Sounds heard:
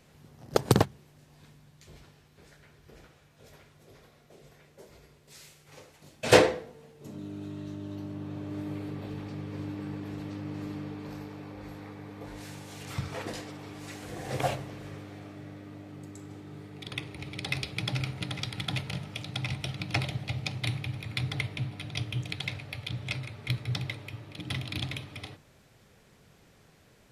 footsteps, keyboard typing, microwave